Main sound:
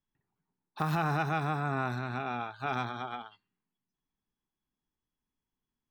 laughter